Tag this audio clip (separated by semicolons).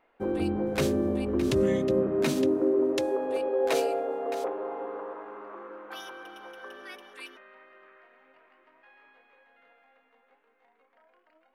music; vacuum; improvised; ambient; chill; garageband; dub